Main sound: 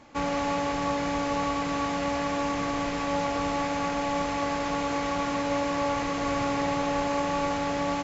fan